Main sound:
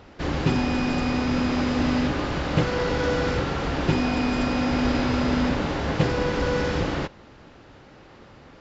slide rail